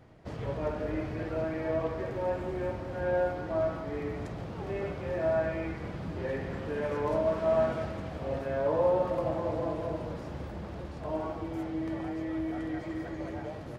mass athens
Mono recording of ambiance on the Monastiraki square in Athens, Greece. You can hear the sound of a mass going on in the nearby church. Recorded with DPA-4017 -> Sonosax SX-R4.